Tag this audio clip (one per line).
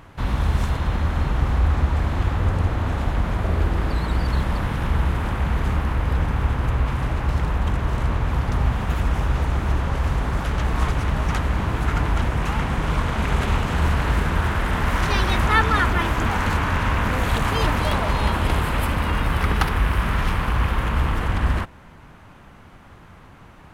children
moscow
street
traffic